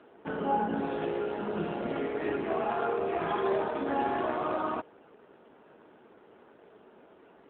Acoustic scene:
cafe